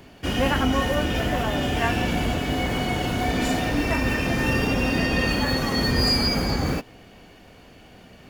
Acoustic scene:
subway station